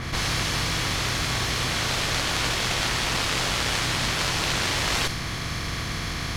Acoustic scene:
restroom